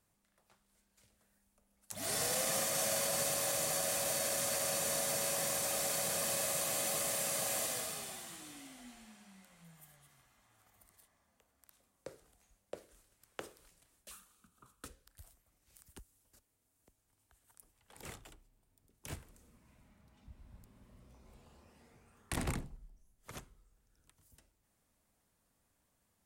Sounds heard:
footsteps, vacuum cleaner, window open close